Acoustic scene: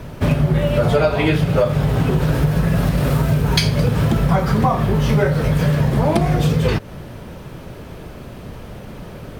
restaurant